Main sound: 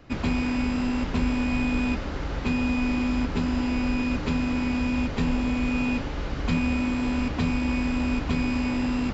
slide rail